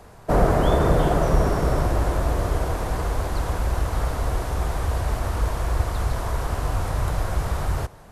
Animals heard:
Eastern Towhee